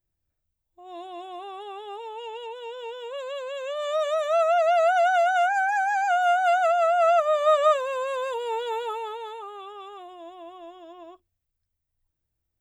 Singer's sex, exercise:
female, scales